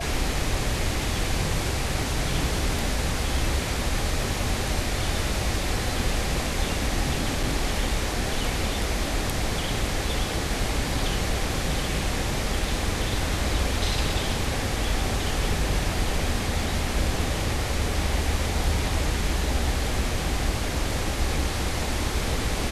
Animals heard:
Red-eyed Vireo